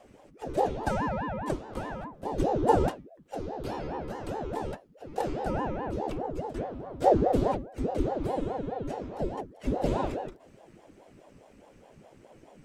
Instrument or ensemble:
acoustic guitar